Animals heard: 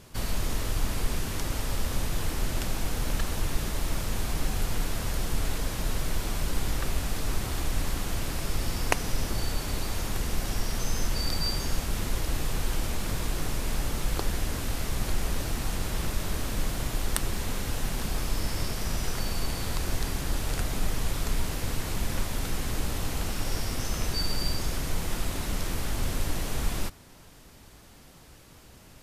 Black-throated Green Warbler